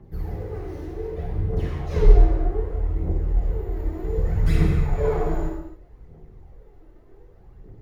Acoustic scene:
elevator